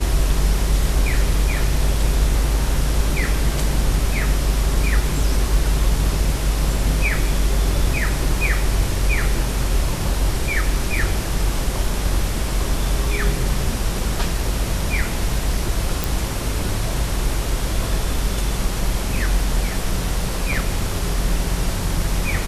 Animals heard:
Black-chested Jay